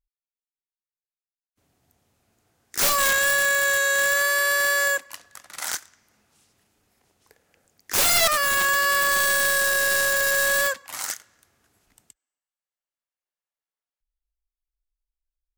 typical roll-out whistle